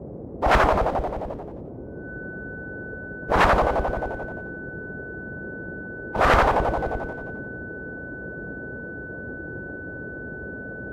f Synth Wind Whoosh 3
Wind whooshes whoosh swoosh Gust
whoosh, whooshes, swoosh, Wind, Gust